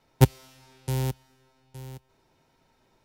Saw sample delayed and reverbed.
saw, short, reverb, delay